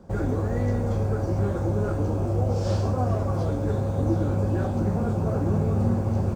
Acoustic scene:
bus